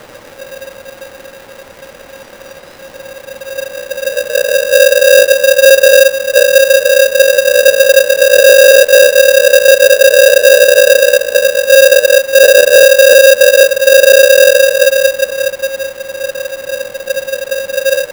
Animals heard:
Black-throated Green Warbler, Blackburnian Warbler